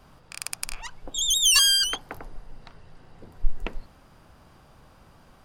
door residential front door squeaky open close loud creak kinda plastic
open, loud